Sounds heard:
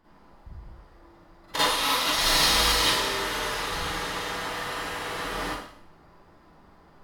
engine starting, engine